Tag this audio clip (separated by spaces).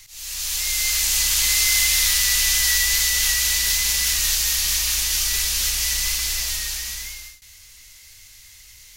cooking kitchen pot pressure stove